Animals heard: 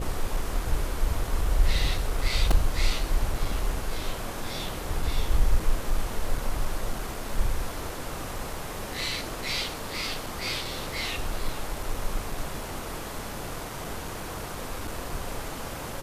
Steller's Jay